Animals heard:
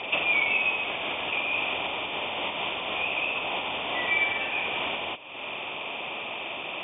Red-eyed Vireo, Wood Thrush